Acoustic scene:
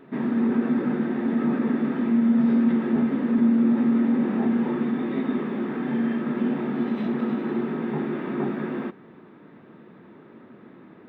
subway